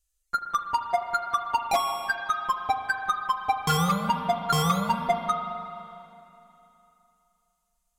a Mario - style game with jumps, coin, and background music sounds.